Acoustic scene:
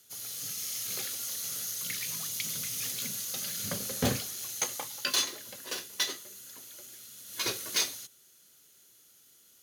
kitchen